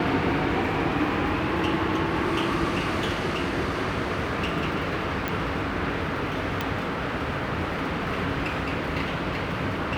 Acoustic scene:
subway station